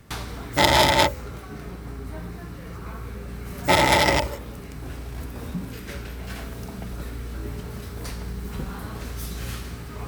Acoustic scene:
cafe